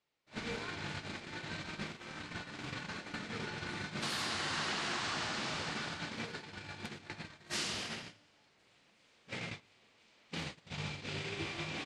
Short segment of a ride on the Music Express on Morey's Pier in Wildwood, NJ recorded with DS-40 and edited in Wavosaur.